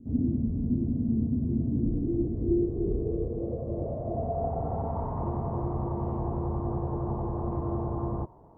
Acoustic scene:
car